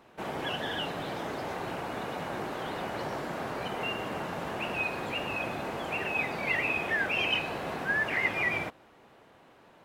Blackbird&Starling
Blackbird and starling singing at dawn.
blackbird, dawn, bird-song, birds, starling